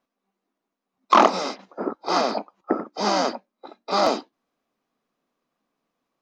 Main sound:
throat clearing